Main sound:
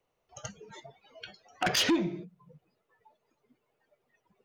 sneeze